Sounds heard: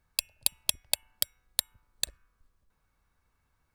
tick